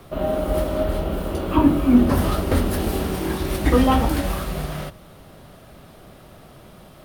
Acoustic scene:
elevator